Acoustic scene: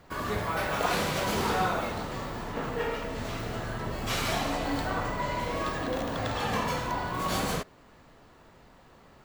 cafe